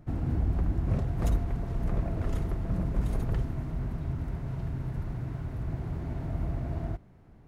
Car interior traffic 2
Sounds recorded from roads of Mumbai.
India, Mumbai, field-recording, road